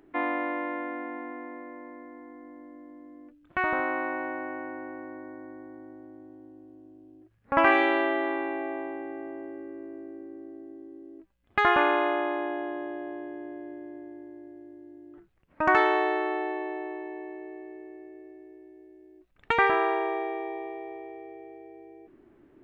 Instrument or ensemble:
electric guitar